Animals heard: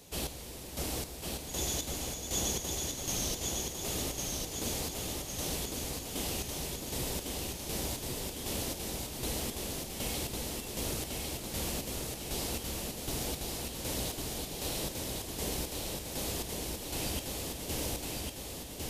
Downy Woodpecker, Hermit Thrush, Red-eyed Vireo